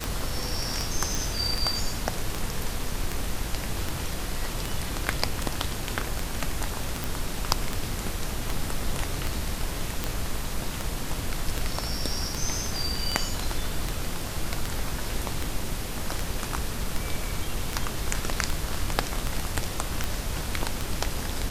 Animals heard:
Black-throated Green Warbler, Hermit Thrush, Mourning Dove